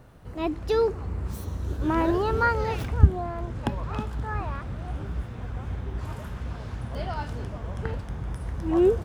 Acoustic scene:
residential area